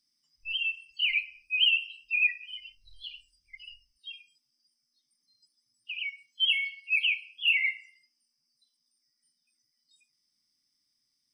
Birds singing at 5 a.m. in my backyard in Virginia.
ambient, Birds, field, morning, nature, recording